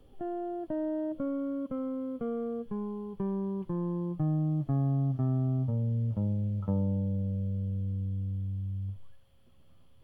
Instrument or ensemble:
electric guitar